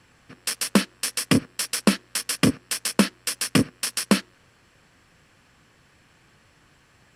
a close mic'd speaker of a child's toy keyboard playing a rock drum pattern at 107 bpm